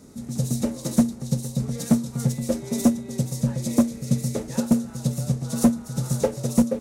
Garifuna Drumming 2, Placencia, Belize